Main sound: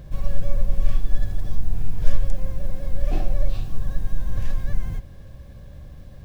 mosquito